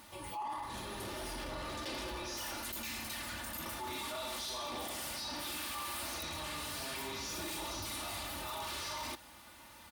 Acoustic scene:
elevator